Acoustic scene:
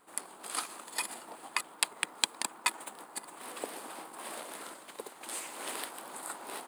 street